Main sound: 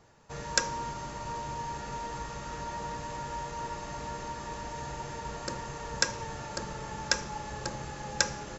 valve